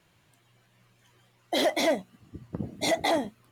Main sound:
cough